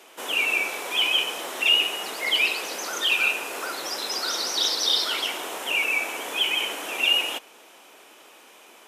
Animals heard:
American Robin, Yellow-rumped Warbler